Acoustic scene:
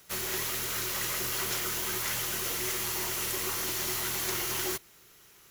restroom